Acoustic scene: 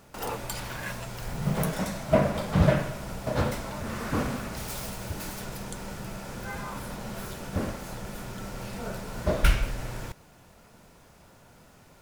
restaurant